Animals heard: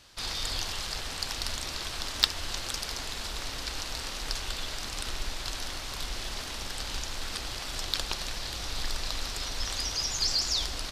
Chestnut-sided Warbler, Mourning Warbler, Ovenbird